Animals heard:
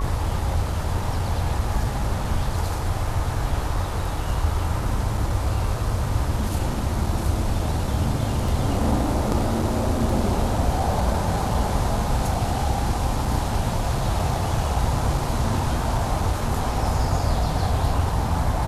Veery, Yellow Warbler